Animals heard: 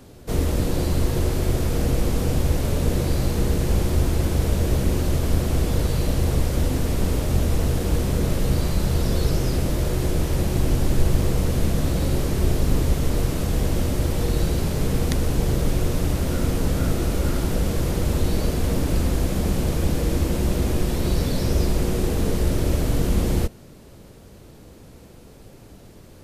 American Crow, Hermit Thrush, Magnolia Warbler